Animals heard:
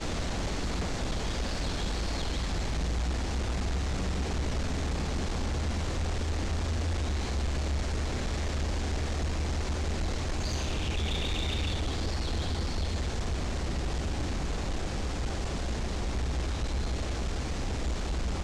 Common Yellowthroat, House Wren